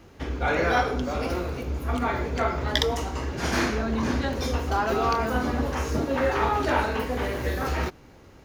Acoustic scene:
restaurant